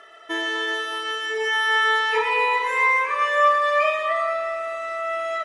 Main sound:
violin